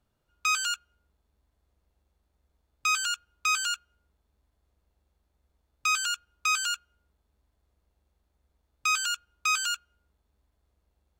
Office phone
A simple recording of a phone.
phone, british-phone, telephone